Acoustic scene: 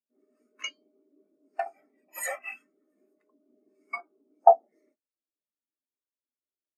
kitchen